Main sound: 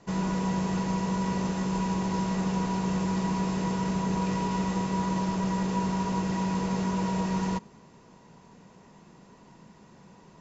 pump